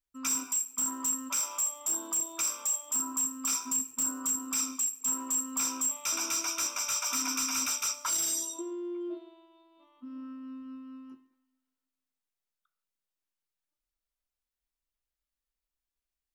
Happy guitar
me playing some guitar